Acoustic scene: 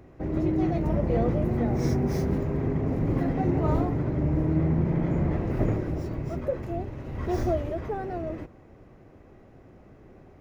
bus